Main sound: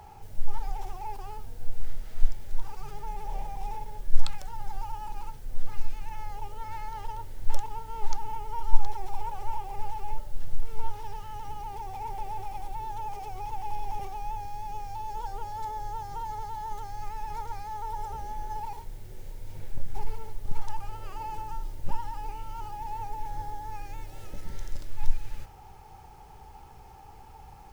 mosquito